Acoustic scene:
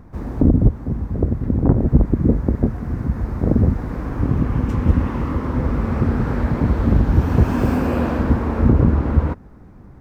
street